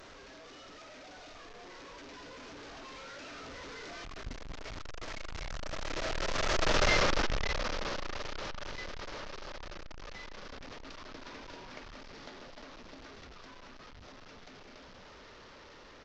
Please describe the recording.
TCR ssonicpostcard-simon,malo
Pac, France